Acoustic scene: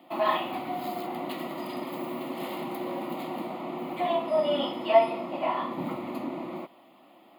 subway